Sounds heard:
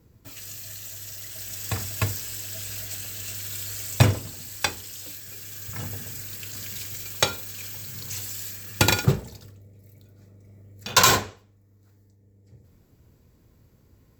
cutlery dishes, running water